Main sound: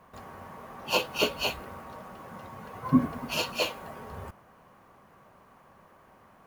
sniff